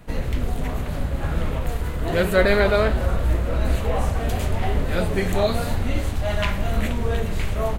dubai goldmarket
walking a touristmarket in Dubai... I suddenly have a lot of friends.
arabian, buying, chatting, field-recording, market, merchandise, people, selling, talking